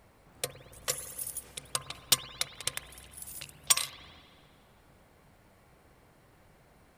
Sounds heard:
keys jangling, domestic sounds and home sounds